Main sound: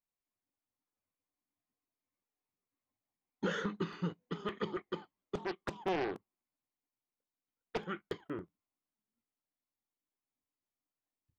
cough